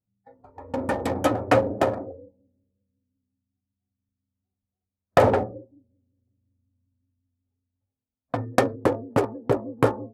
Metal hit
clang, hit, metallic, steel, strocke, iron, metal